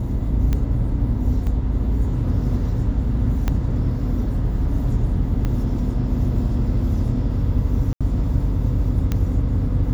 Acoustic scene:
bus